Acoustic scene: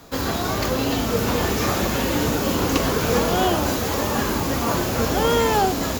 restaurant